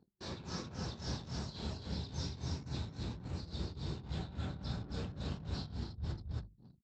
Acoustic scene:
residential area